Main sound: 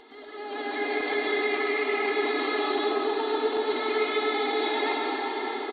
mosquito